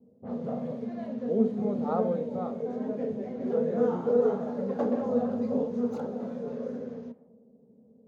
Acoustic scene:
crowded indoor